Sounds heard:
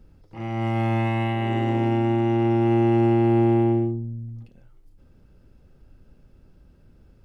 bowed string instrument, musical instrument, music